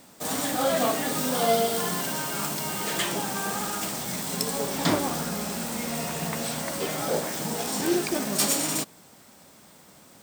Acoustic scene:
restaurant